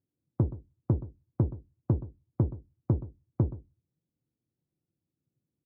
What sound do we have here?
Kick house loop 120bpm-03
loop, 120bpm, kick